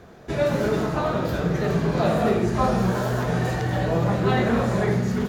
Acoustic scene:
restaurant